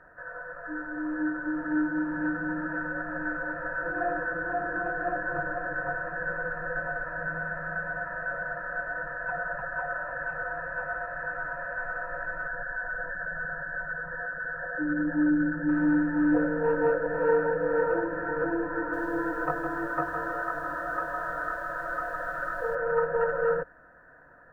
ERH p1.2o2bb12 14 alien sounds floating-fortress-rwrk
remix of "p1.2o2bb12_14_alien_sounds" added by ERH (see remix link above)
slow down, edits, vocode, filter, reverb, delay, and gently compression